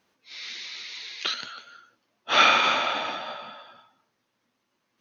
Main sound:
sigh